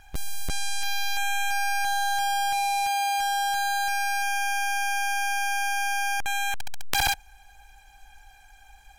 Massive as a sound
converted, glitch, noise, white